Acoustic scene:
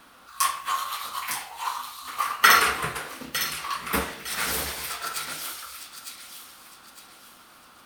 restroom